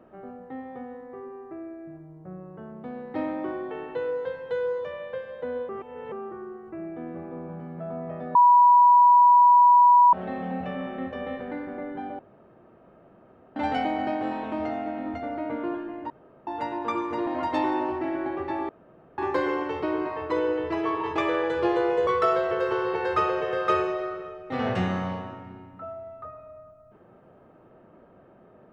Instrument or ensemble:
solo piano